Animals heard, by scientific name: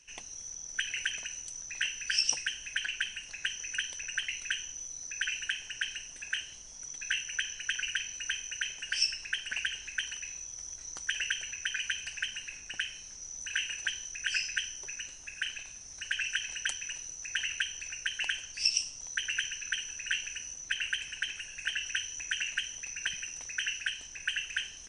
Dendropsophus minutus, Leptodactylus podicipinus